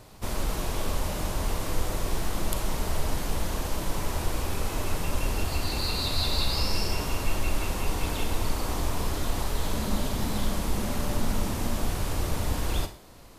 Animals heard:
Black-throated Blue Warbler, Northern Flicker, Ovenbird